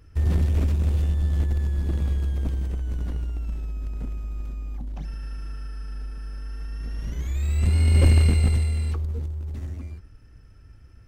Digital Takeoff
Sound experiment: Like a flatbed scanner taking off into space
abstract, digital, electronic, experiment, glitch, lo-fi, modulation, noise, sci-fi, sound-design, synthesis